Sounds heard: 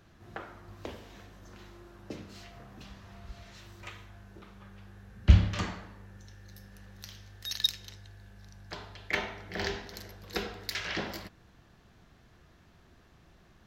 door open close, footsteps, keychain